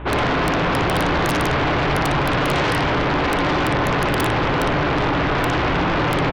Noise at Novosibirsk center. Recorded in the city square in the center of Novosibirsk. Sound of car klaxon.
Recorded: 2013-11-20
XY-stereo.
Recorder: Tascam DR-40
ambiance, ambience, ambient, atmosphere, car-klaxon, city, field-recording, noise, people, rumble, soundscape, street, town